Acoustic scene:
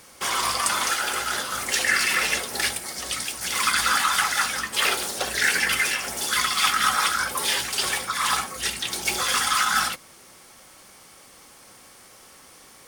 kitchen